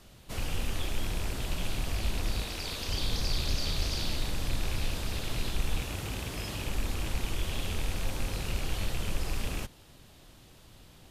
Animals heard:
Ovenbird, Red-eyed Vireo